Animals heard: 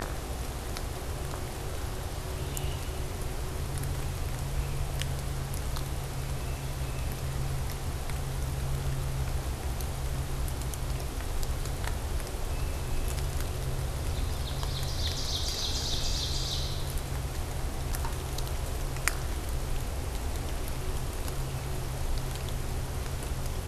Great Crested Flycatcher, Ovenbird